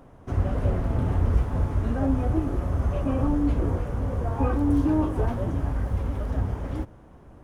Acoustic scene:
subway